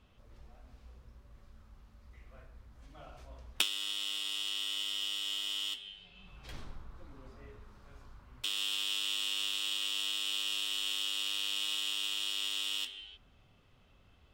AboutTheSchools DP ES school bell
barcelona, bell, Doctor-Puigvert, ring, ringing, school, sonsdebarcelona, spain